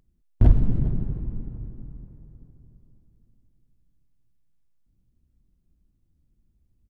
explosion bomb
Explosion create with grown noise and closing door + some effects ofc :)
battle, bomb, explode, explosion, explosive, war